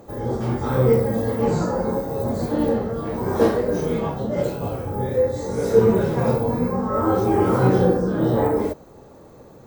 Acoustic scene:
crowded indoor